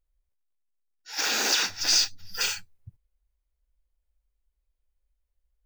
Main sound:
sniff